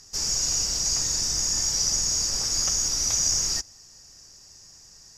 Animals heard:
Thrush-like Wren